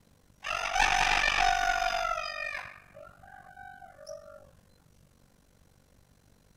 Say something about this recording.
Morning rooster (local time 5a.m.). Recorder - Tascam DR100mk3, mic - LOM Usi Pro